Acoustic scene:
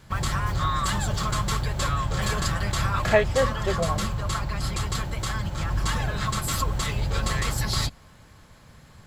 car